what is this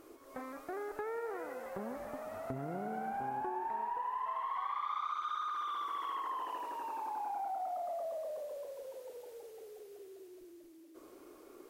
A strange magical sound like a spell being cast or something!